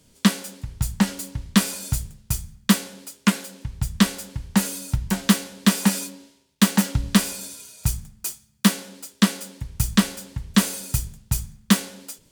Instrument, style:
drum kit, funk